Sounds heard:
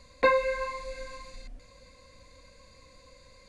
keyboard (musical), musical instrument, music